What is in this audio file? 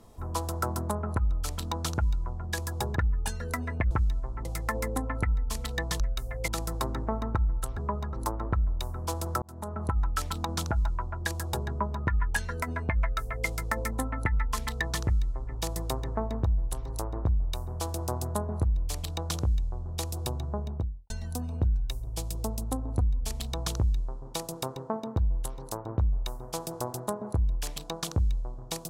Here is a cool futuristic sounding rhythmic ambience for various use in games and movies. There are also opportunities for looping the track.